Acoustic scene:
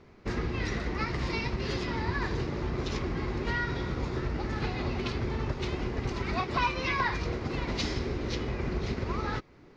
residential area